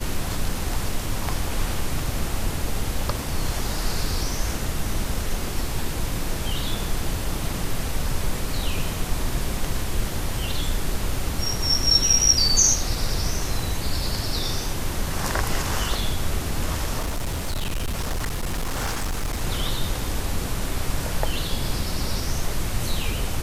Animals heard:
Black-throated Blue Warbler, Black-throated Green Warbler, Blue-headed Vireo